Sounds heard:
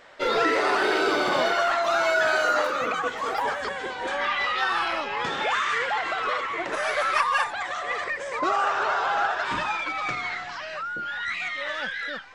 laughter, human voice